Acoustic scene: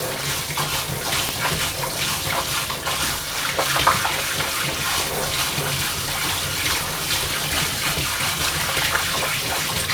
kitchen